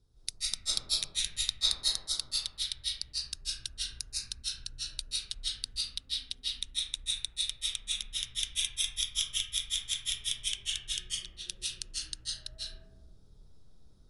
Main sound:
hammer